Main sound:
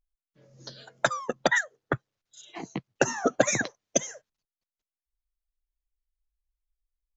cough